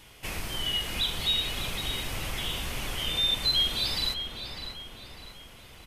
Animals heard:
American Robin, Hermit Thrush